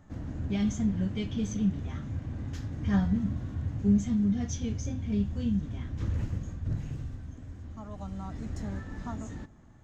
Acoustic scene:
bus